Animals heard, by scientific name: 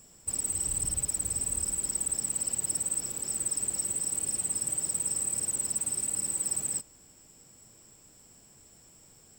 Gryllus pennsylvanicus